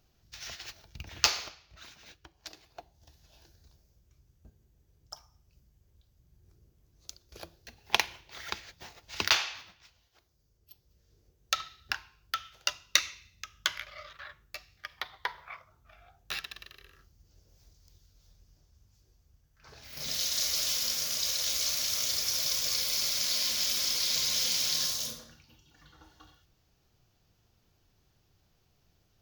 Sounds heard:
cutlery dishes, running water